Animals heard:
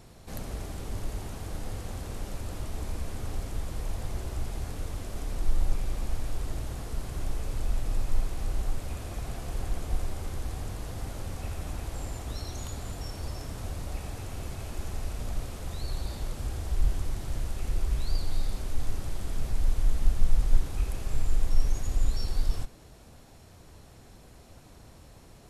Brown Creeper, Eastern Phoebe